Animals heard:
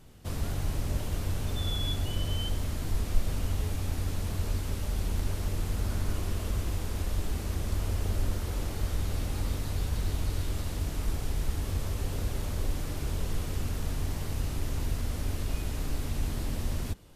Black-capped Chickadee, Ovenbird